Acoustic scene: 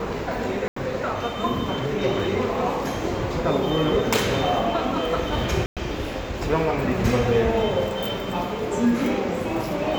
subway station